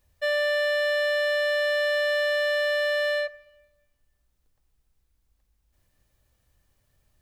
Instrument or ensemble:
accordion